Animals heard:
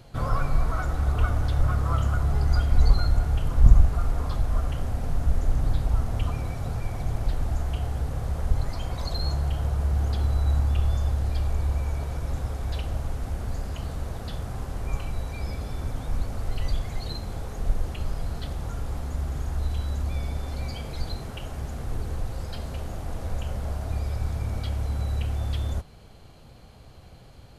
Black-capped Chickadee, Canada Goose, Rusty Blackbird, Tufted Titmouse